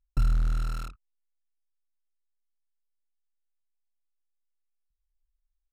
- ALIEN KIT MODBD E 3
Here is my first drum kit pack with some alien/otherworldly bass drums. More sounds coming! Can use the samples wherever you like as long as I am credited!
Simply Sonic Studios
modular, synth, drum, kit